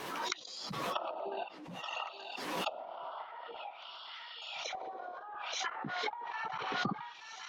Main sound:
sigh